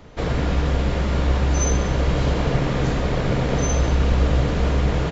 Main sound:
fan